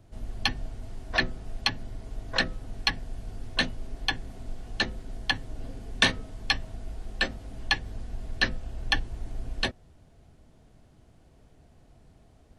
Grandads Wall Clock c1926
A recording of my grandfather's old pendulum wall clock, made in about 1926. The mechanism is worn and ticks unevenly, with occasional clunks from damaged cogwheel teeth. Recorded from inside the case, it is entirely unedited so contains slight ambient noise.
Old-clock, Pendulum-clock, uneven-tick, Wall-clock, worn-clock